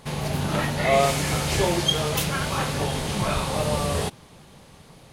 Train Interior Atmosphere
Recorded With Zoom H4N part of a journey by train between Clapham Junction and Earlsfield in London. Atmospheric interior sound including train doors opening and closing and the sound of other trains passing nearby.